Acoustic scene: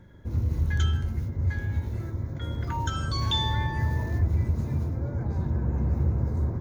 car